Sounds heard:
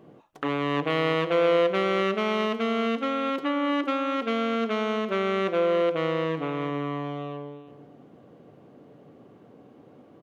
wind instrument and woodwind instrument, musical instrument, music